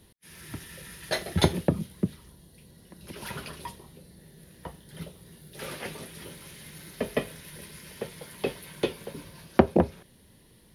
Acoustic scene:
kitchen